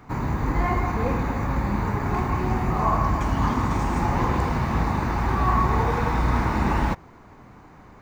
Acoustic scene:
street